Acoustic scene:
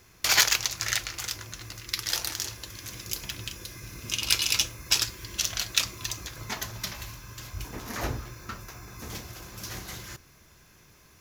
kitchen